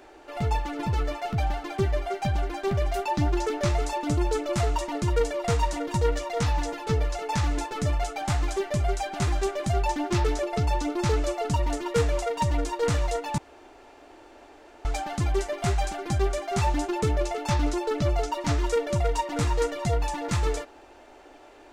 Life-in-space-synth-loop
ambient, elctro, techno